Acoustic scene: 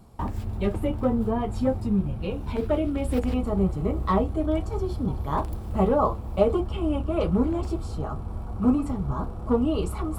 bus